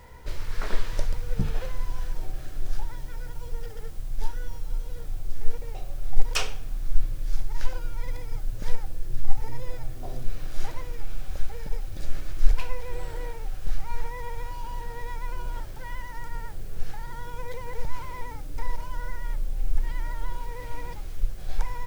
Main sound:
mosquito